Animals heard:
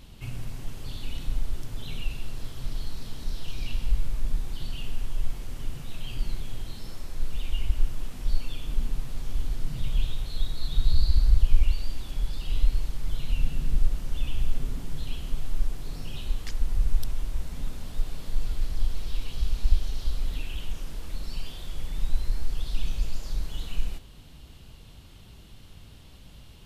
Black-throated Blue Warbler, Chestnut-sided Warbler, Eastern Wood pewee, Ovenbird, Red-eyed Vireo